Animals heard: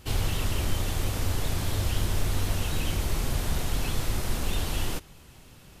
Red-eyed Vireo